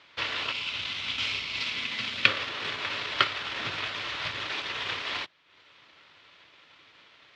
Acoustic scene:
kitchen